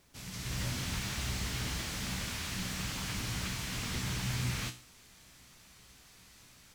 About five and a half minutes of mixed rain and thunder.
Some guy yells in the distance at the beginning, mostly clean.
field-recording, rain, thunder